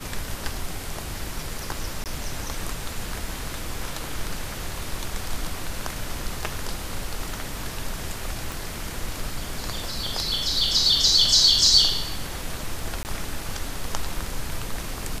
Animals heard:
Blackburnian Warbler, Golden-crowned Kinglet, Ovenbird